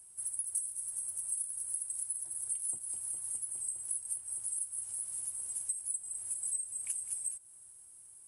chains echo hall
I made this as jump point for another sound for a foley project for a movie. This was made using a number of chain dog leashes and my mxl mic along with an echo chamber affect in my sound editing software.